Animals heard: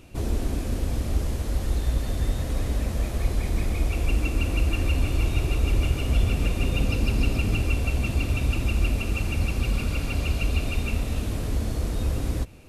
Northern Flicker